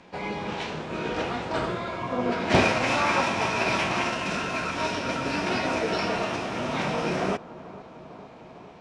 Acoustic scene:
cafe